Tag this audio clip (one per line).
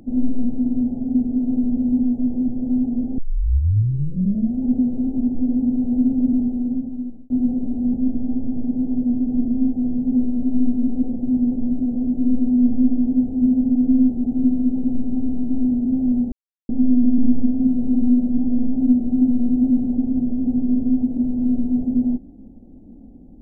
terrifying
horror-fx
horror-effects
horror
ghost